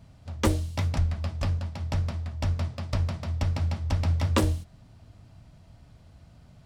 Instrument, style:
drum kit, jazz